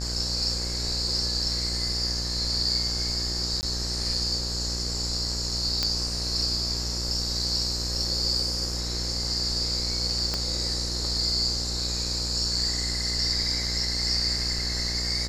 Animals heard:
Cinnamon-throated Woodcreeper, Hauxwell's Thrush, Long-billed Woodcreeper, unidentified bird